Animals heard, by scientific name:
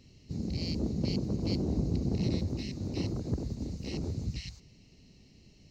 Cicada orni